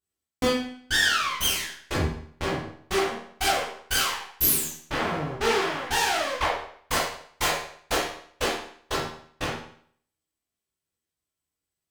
MOOG 32 ANALOG PERC SAMPLE CHAIN x32
SAMPLE CHAIN for octatrack
analog, chain, drum, drums, octatrack, percussion, sample